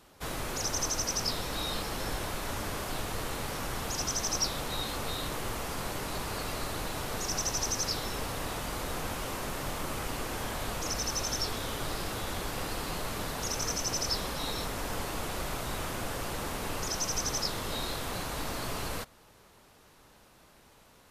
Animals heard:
Mountain Chickadee, Yellow-rumped Warbler